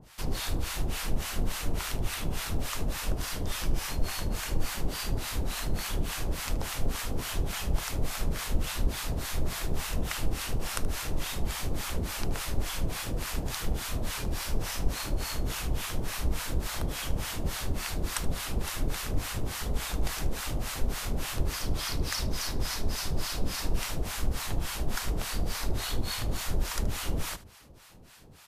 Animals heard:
Black-throated Green Warbler, Eastern Wood pewee, Ovenbird, Red-eyed Vireo